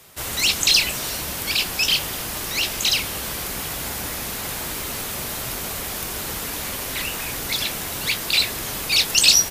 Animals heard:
White-browed Sparrow-Weaver